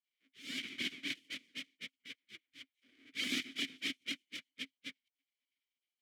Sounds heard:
laughter, human voice